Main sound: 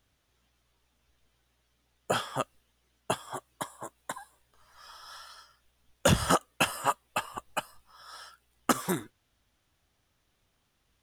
cough